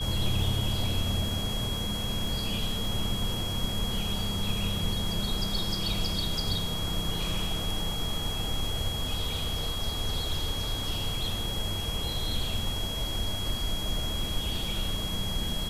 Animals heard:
Ovenbird, Red-eyed Vireo